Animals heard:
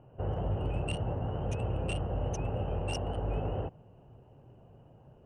Swamp Sparrow